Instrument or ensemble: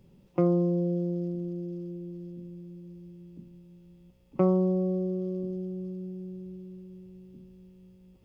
electric guitar